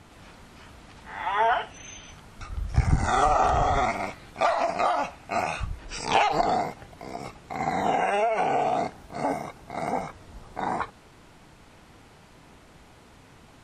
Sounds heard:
bark, growling, dog, domestic animals and pets, animal